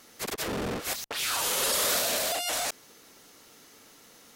an angry synthesized dog and cat going at it.
TwEak the Mods
acid, alesis, ambient, base, bass, beats, chords, electro, idm, kat, leftfield, micron, small, thumb